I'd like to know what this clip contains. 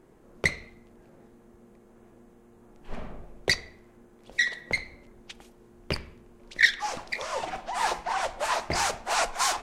Squeaky Shoes
shoes squeaking on a kitchen floor.
floor, squeaky, kitchen